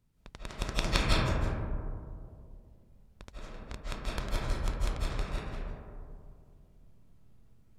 monkey running paws 1
Foley SFX produced by my me and the other members of my foley class for the jungle car chase segment of the fourth Indiana Jones film.
monkey, paws, running